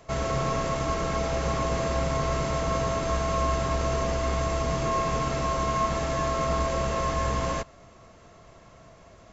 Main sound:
fan